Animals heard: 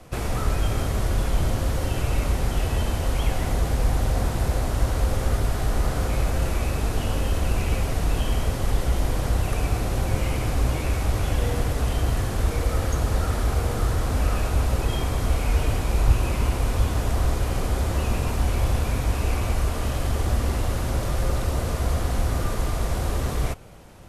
American Robin